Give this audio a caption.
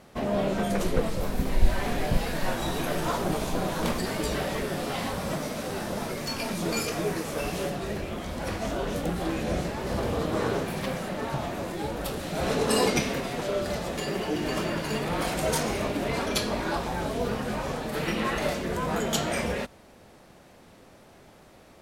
Crowd talking in Restaurant Eye, Amsterdam
Zoom iQ6 X/Y recording of a busy Dutch restaurant, EYE in Amsterdam.
conversation, chatter, soundscape, talking, eye, dutch, people, ambience, ambient, chat, crowd, walla, ambiance, background-sound, general-noise, amsterdam, atmosphere, voices, atmos, field-recording, restaurant